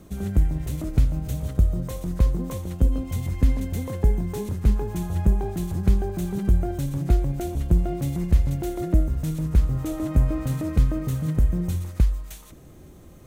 Arturia Minibrute + Korg M3 + Drums
Key of Fm
98BPM